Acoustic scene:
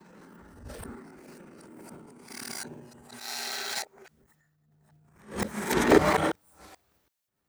kitchen